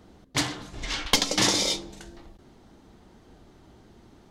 Vandierdonck Joan 2015 2016 metallic object fall
////////Theme
Object falls
////////Description
For this sound, he was realized by means of a recorder. To improve this sound recording, I used a compressor to avoid the saturation, and of a reverberation to insist on the impression to be in a room.
//////// Typologie
C’est une impulsion complexe
/////// Morphologie
Masse : groupe nodal
Timbre harmonique : Eclatant
Grain : plutôt rugueux
Allure : stable, pas de vibrato
Dynamique : attaque plutôt violente